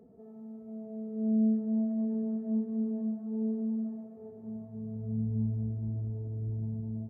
Ambient synth in A 10052016
Arturia MicroBrute synthesizer through Guitar Rig on low quality direct into the built-in tape deck.
Cut in Ocenaudio.
It's always nice to hear what projects you use these sounds for.
Please also check out my pond5-profile for more:
ambience, ambient, analogue, atmosphere, digital, drone, electronic, hybrid, pad, processed, retro, sci-fi, soundscape, space